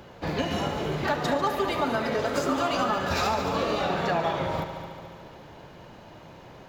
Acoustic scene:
crowded indoor